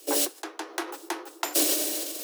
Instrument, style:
drum kit, afrocuban